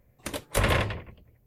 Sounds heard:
door, domestic sounds and home sounds